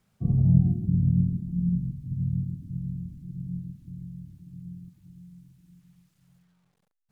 BS Wobble 7
metallic effects using a bench vise fixed sawblade and some tools to hit, bend, manipulate.